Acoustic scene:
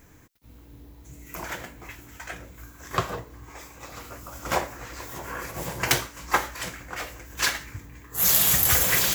kitchen